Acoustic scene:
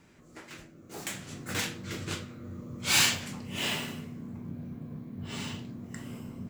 restroom